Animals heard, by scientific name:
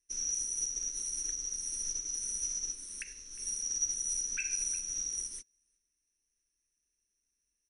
Leptodactylus podicipinus